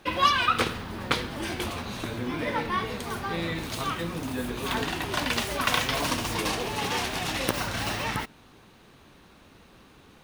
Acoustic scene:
park